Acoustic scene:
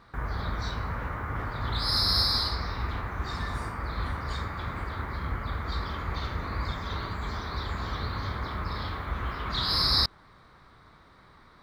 park